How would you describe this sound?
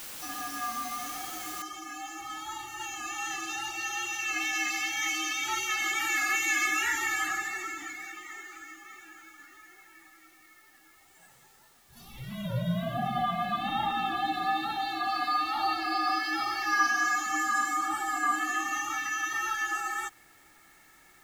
strange sound design, . Second step of processing of the bunker singing sample in Ableton. Added Waves's R360 (binaural reverb, or I think 5.0 reverb ).